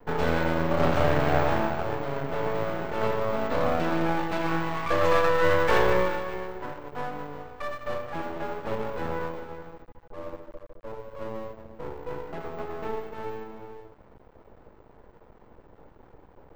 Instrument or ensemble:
solo piano